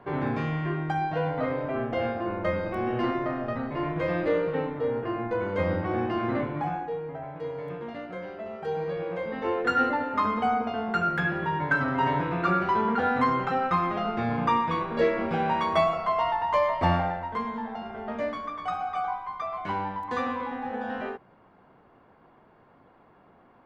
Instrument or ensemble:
solo piano